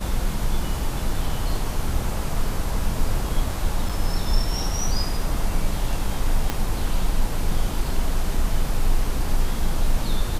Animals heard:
Black-throated Green Warbler, Hermit Thrush, Red-eyed Vireo